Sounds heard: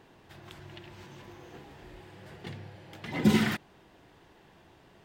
toilet flushing